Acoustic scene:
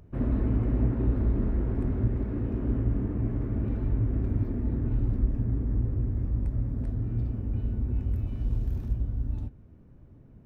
car